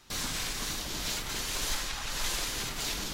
Drag Metal/Wood/Concrete Loop
concrete, drag, loop, metal, wood